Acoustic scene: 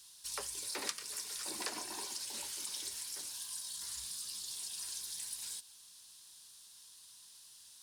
kitchen